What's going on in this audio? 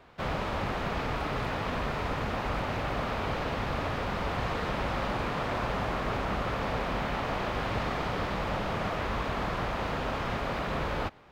Far ambiance at Luzech
This ambiance has been recorded at Luzech (France) on a hill, far from a bit everything. You can hear the Lot (river) making some filtered white noise.
ambience, ambient, distant, far, field, recording, river, town, village, waterstream, white-noise